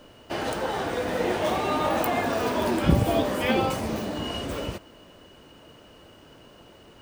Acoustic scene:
crowded indoor